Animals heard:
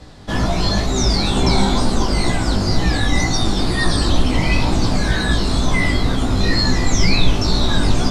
Rufous-collared Sparrow, Yellow-backed Oriole